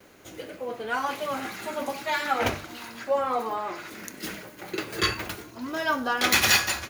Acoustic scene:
kitchen